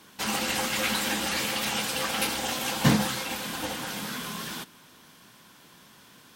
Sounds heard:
toilet flushing